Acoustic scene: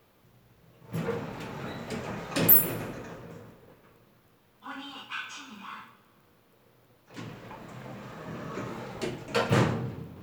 elevator